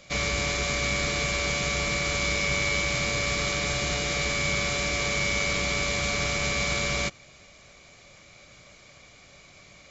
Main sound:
pump